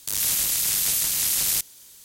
own recorded;)
i will use it in 1 of my hardstyle tracks. you wil find it soon here: